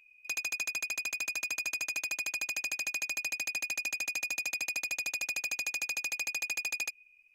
Sci-fi Gun Shot - Maths } Macro-Osc Mutable Inst. Braids
gun shot maths macro oscillator mutable braids instrument make noise sounds environment natural surrounding field-recording ambient ambience noise scrub sci fi
fi, gun, surrounding, macro, make, ambience, sci, oscillator, braids, environment, instrument, sounds, shot, natural, field-recording, noise, ambient, scrub, maths, mutable